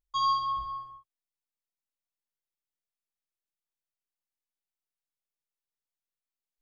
Single hit with the clapper on a handbell, compressed and equalized with the intention of creating a lift bell sound effect.
If you use this sound I would love it if you could send me a message saying what you did with it.
bell, ding, elevator, handbell, lift